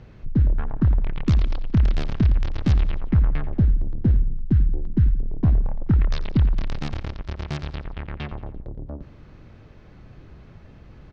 Synth Arpeggio Loop 19 - 130 bpm
Synth Arpeggio 01
Arpeggio Loop.
Created using my own VSTi plug-ins